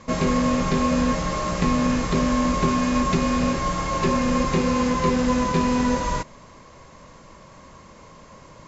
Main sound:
slide rail